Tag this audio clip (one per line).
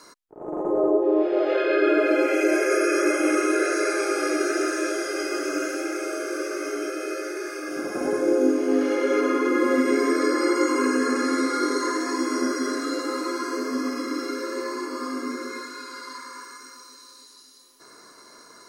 euphoric
soft
electronica
far
spacey
warm
atmospheric
chillwave
pad
ambience
chillout
melodic
calm
polyphonic
distance